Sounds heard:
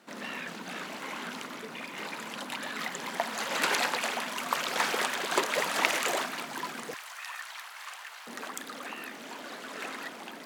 gull and seagull, waves and surf, bird, wild animals, animal, ocean, water